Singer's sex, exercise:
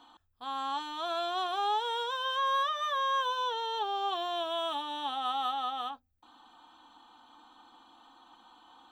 female, scales